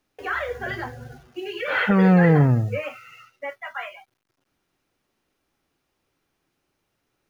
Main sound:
sigh